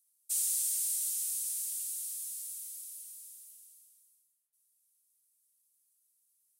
Vermona Hi Hat 12
From the Hi Hat Channel of the Vermona DRM 1 Analog Drum Synthesizer
Analog, DRM, Drum, Sample, Synth